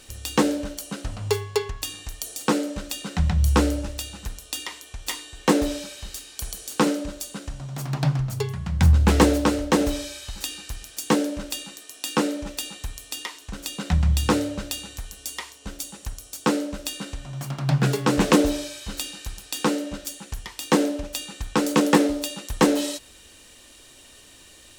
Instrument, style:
drum kit, latin